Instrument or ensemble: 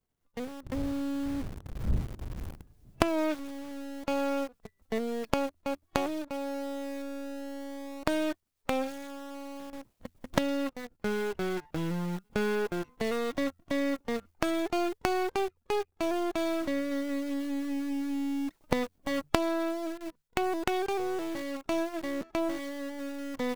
acoustic guitar